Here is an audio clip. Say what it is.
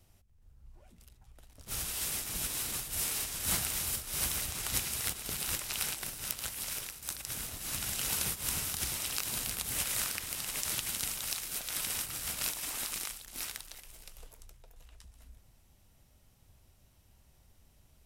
aula objeto1
chiado, plastico, sacola